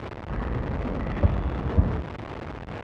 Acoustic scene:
subway station